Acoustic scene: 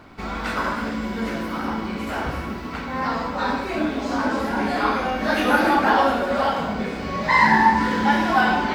crowded indoor